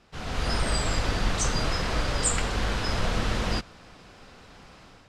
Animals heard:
Rufous-capped Warbler